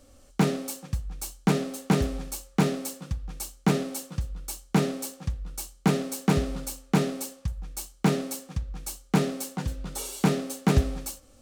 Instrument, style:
drum kit, jazz